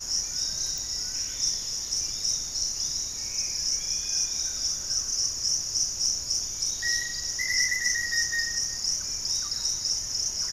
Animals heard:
Black-faced Antthrush, Black-spotted Bare-eye, Collared Trogon, Dusky-capped Flycatcher, Dusky-capped Greenlet, Fasciated Antshrike, Piratic Flycatcher, Thrush-like Wren